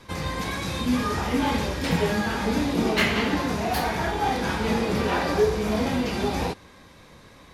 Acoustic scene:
cafe